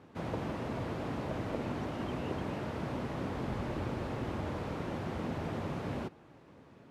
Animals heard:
Rock Wren